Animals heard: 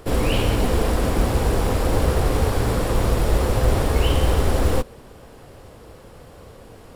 Great Crested Flycatcher